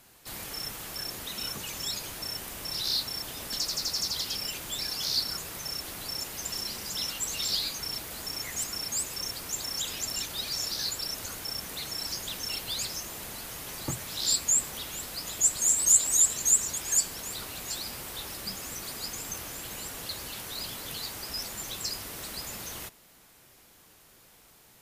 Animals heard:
Mariqua Sunbird, Red-cheeked Cordonbleu